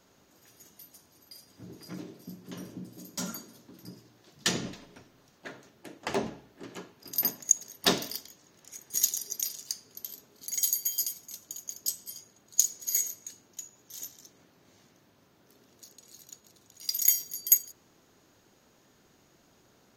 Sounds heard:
door open close, keychain